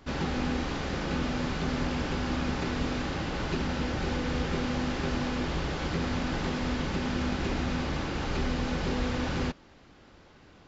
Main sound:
slide rail